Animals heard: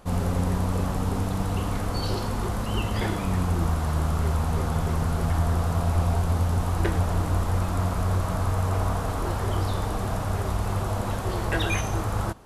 Gray Catbird